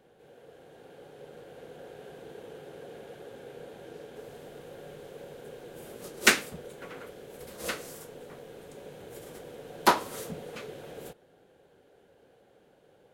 Kitchen Ambiance Sound
Ambiance of boiling water, chopping, washing of cutting board, and meows.